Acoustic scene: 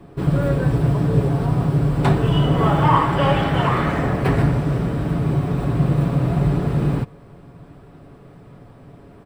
subway